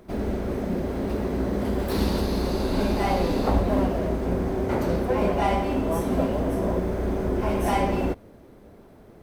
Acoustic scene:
subway